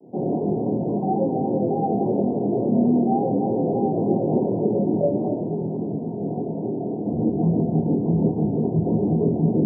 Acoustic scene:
car